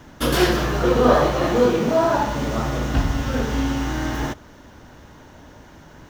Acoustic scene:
crowded indoor